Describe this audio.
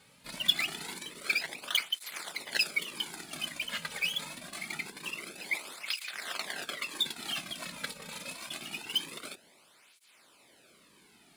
Antique Manual Coffee Grinder
Antique hand coffee grinder grinding 35g Starbucks Espresso beans.
coffee-grinder, vintage, hand-operated, mechanical, antique, mechanism